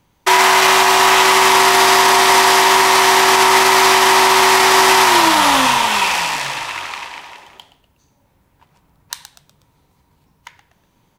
ElectricSander ShortAction StartStop AllSpeeds 4824 01
Electric Sander start/stop and sanding at different speeds.
sound-effect, sander, machinery, field-recording